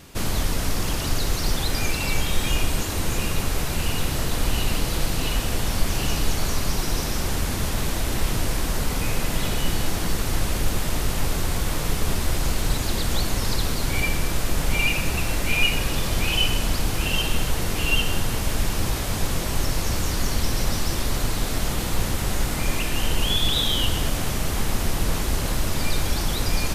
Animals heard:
Blackburnian Warbler, Blue Jay, Canada Warbler, Nashville Warbler, Olive-sided Flycatcher, Swainson's Thrush